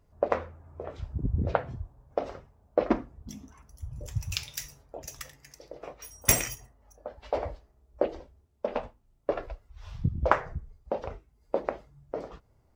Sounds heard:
footsteps, keychain